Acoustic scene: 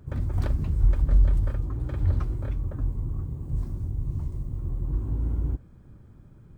car